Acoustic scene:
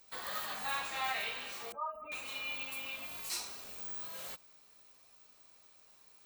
cafe